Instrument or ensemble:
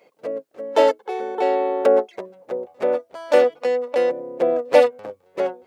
acoustic guitar